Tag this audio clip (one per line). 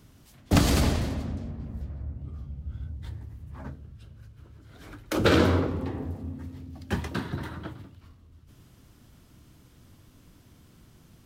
bang
boom
dumpster